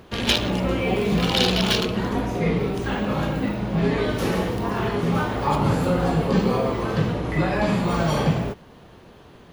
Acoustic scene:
cafe